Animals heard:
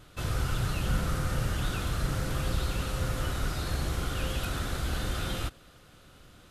American Crow, Red-eyed Vireo, Veery